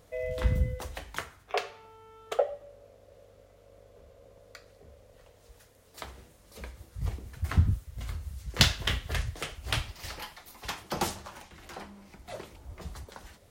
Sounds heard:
bell ringing, door open close, footsteps